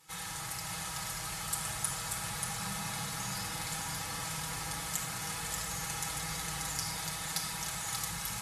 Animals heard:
Black-capped Chickadee